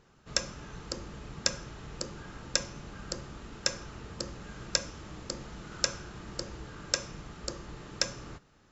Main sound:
valve